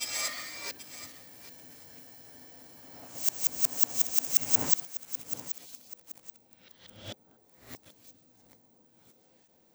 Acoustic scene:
kitchen